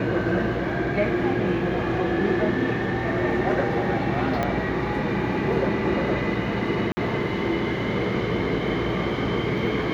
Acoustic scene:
subway